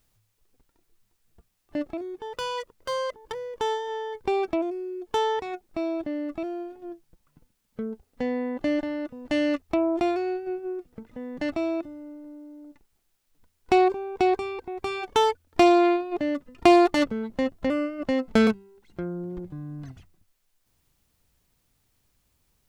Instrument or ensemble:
acoustic guitar